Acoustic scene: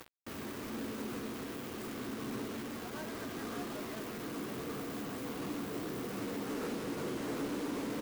subway